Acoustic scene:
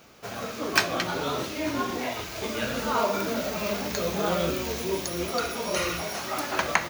restaurant